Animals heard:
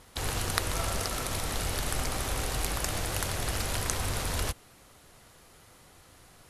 Canada Goose